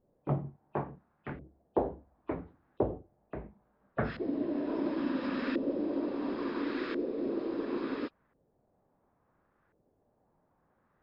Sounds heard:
footsteps, running water